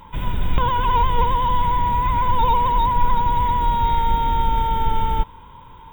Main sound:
mosquito